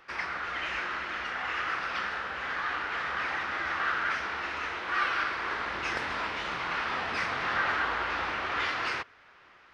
ptaki w parku im. S. Staszica w Łodzi 21.09.2018
21.09.2018: birds in Moniuszko Park in Łódź. recorder zoom h1
field-recording, Poland, city, ambience, birds, street